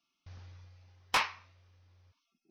Foley- Gunshot Sound #2
This is a sound for when a gun fires. All i want is credit in the credits, and then the sounds are yours. If you use them I am gald I can help.
Gun, HandGun, Shooting, Shot